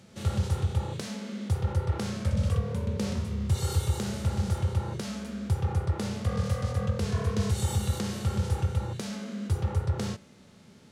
Metal Song Short15
Metal beat Short 15
Wrote/Recorded a metal guitar, bass, drums section at 240-bpm.
Guitar recorded direct into a Scarlett 18i20 then used Guitar Rig 5 plugin from Native Instruments.
EZBass for bass.
EZdrummer for drums.
Additional notes:
-12.4 LUFS integrated
-0.1 dB True Peak Max.
hope this helps and is useful for your next project.
cheers,